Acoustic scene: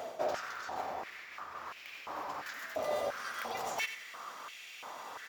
bus